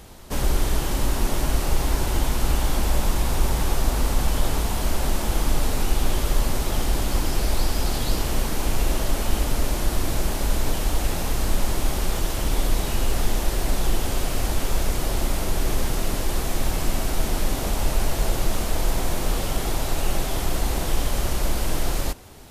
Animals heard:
Common Yellowthroat